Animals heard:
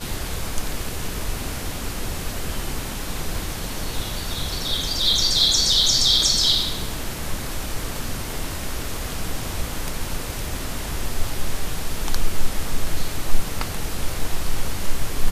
Ovenbird